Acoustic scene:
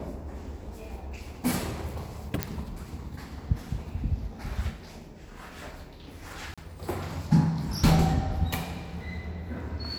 elevator